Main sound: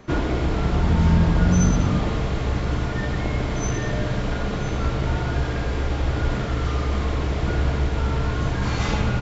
fan